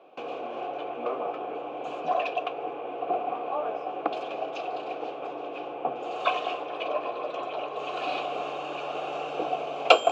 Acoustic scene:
kitchen